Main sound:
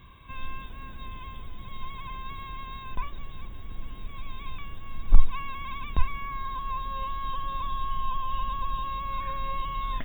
mosquito